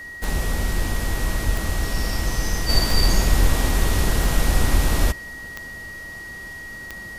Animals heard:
Black-throated Green Warbler